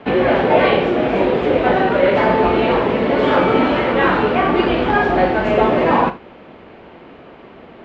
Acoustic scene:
cafe